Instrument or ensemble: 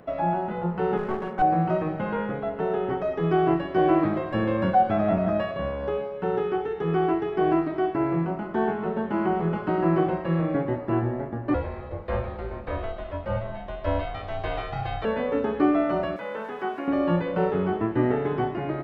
solo piano